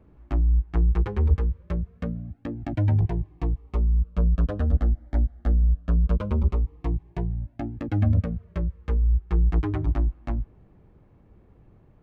Cool Bass Loop
8-bit, awesome, chords, digital, drum, drums, game, hit, loop, loops, melody, music, sample, samples, sounds, synth, synthesizer, video